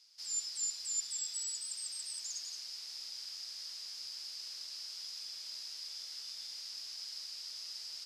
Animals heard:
Golden-crowned Kinglet, Mountain Chickadee